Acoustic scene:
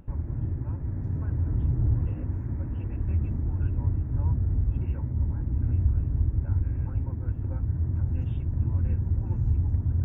car